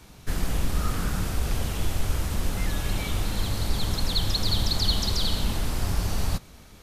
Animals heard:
American Crow, Ovenbird, Wood Thrush